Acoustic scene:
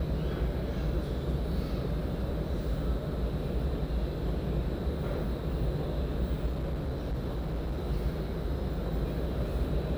subway station